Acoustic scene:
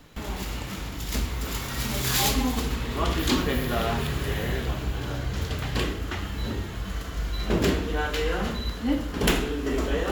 cafe